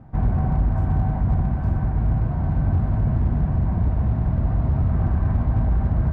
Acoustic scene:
car